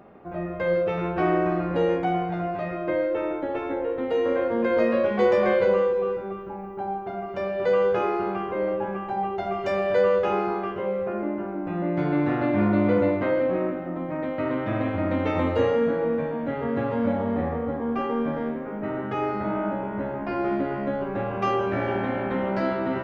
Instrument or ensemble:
solo piano